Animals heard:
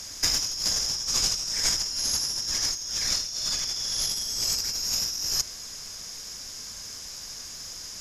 Chestnut-winged Foliage-gleaner, Russet-backed Oropendola